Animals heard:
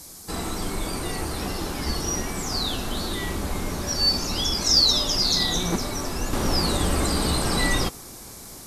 Rufous-collared Sparrow, Yellow-faced Grassquit